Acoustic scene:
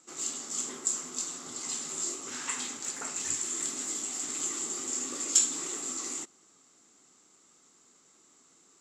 restroom